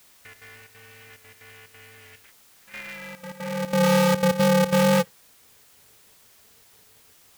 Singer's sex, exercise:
male, long tones